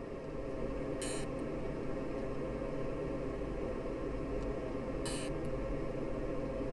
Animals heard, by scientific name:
Isophya obtusa